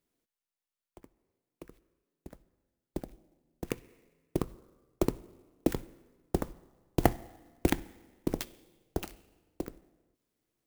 STEPS IN CORRIDOR
Man passing corridor, footsteps, shoes
WALK, STEPS